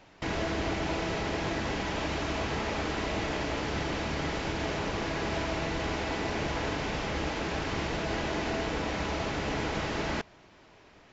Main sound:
fan